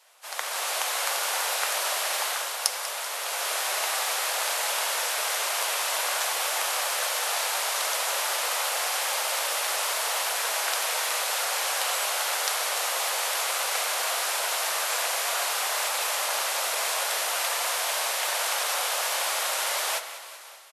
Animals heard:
Golden-crowned Kinglet